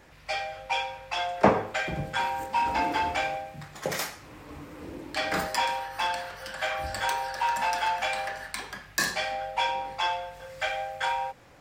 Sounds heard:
cutlery dishes, phone ringing, wardrobe drawer open close